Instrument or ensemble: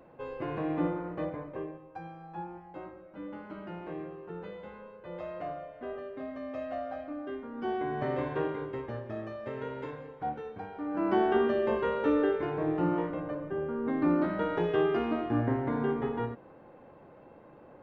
solo piano